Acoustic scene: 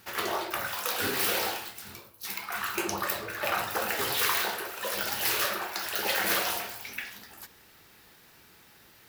restroom